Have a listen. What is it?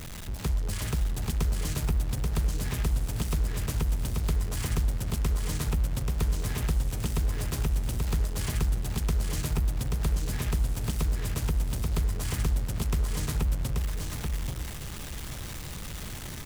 running music
music, free, song